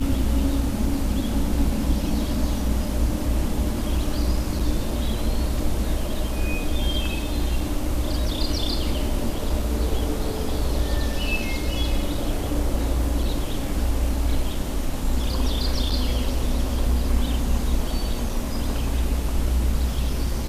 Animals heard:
Eastern Wood pewee, Hermit Thrush, Mourning Warbler, Ovenbird, Red-eyed Vireo